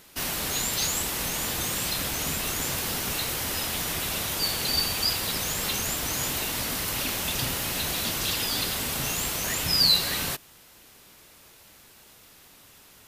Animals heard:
Red-cheeked Cordonbleu